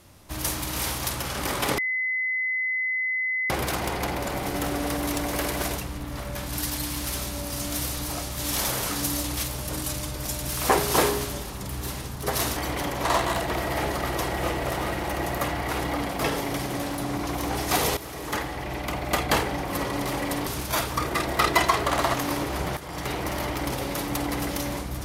An excavator is sorting demolition waste on a demolition plant in the suburbs of Paris, France. It's mainly separating steel elements from concrete.
93, crane, demolition, destruction, excavatordemolition-waste, France, Pantin, Paris, Seine-Saint-Denis